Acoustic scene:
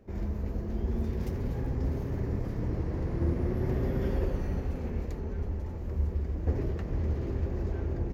bus